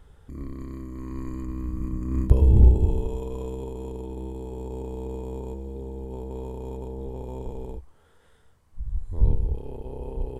Bb1 dom 01-09
It is a recording of a musical play composed by me.
Voice: Agustín Domínguez (me)
human, male, man, registro, speech, sub-grave, vocal, voice